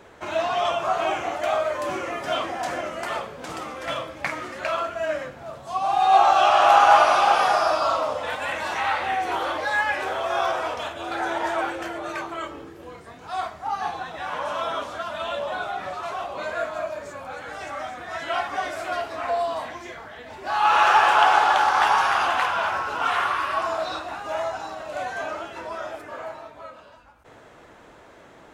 rowdy crowd
There was a party going on at a a house close to ours, so I took the opportunity to record a portion of the mayhem.
crowd, field-recording, people, rowdy-crowd, voices